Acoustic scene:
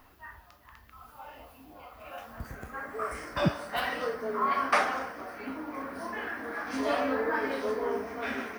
cafe